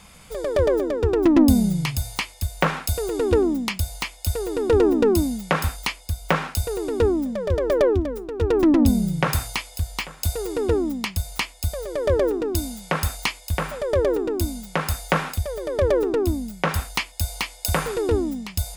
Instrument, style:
drum kit, latin